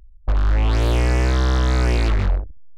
Screaming Bass
I recorded my voice, trying to imitate a modulated sub, and ended with that after some processings.
low, screaming, bass, sub, dubstep